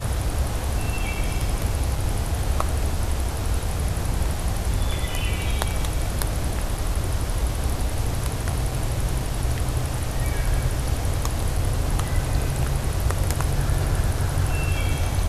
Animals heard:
Wood Thrush